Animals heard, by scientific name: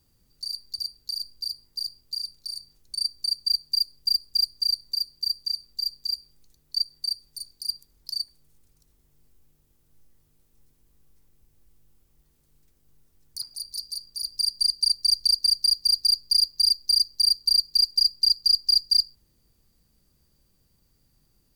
Gryllus bimaculatus